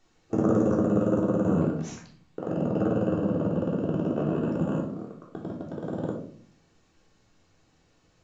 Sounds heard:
growling, dog, domestic animals and pets, animal